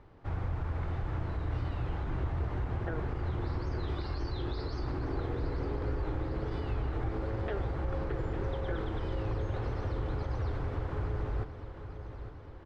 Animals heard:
Common Yellowthroat, Gray Catbird, Song Sparrow